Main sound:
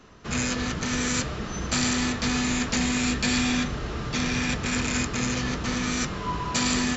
slide rail